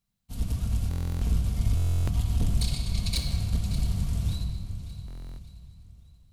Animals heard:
Belted Kingfisher, Eastern Phoebe